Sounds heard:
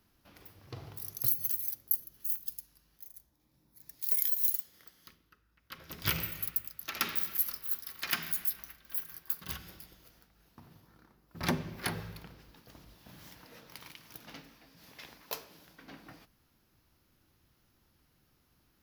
door open close, footsteps, keychain